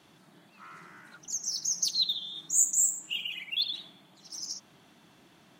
4amBirds CityCentre
Some birds (wrens and crow?) recorded at 4am in Newcastle City Centre.
4am, birdsong, field-recording-uk, nature, spring